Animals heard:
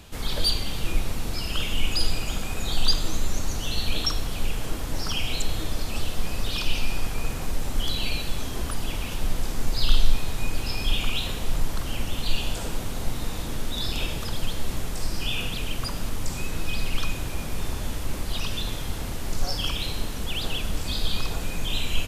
Black-and-white Warbler, Black-throated Blue Warbler, Eastern Wood pewee, Hairy Woodpecker, Red-eyed Vireo, Tufted Titmouse